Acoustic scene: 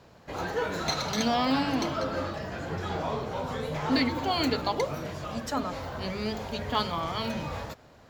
restaurant